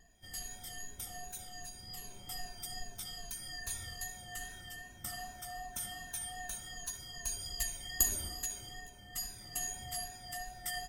Nagra ARES BB+ & 2 Schoeps CMC 5U 2011. brush rubbed on a small bell
bell, brush, rubbed